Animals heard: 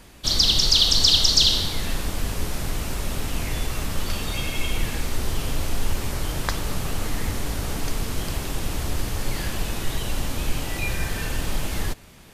Eastern Wood pewee, Ovenbird, Red-eyed Vireo, Veery, Wood Thrush